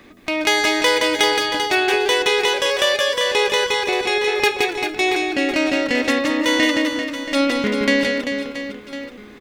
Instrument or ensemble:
acoustic guitar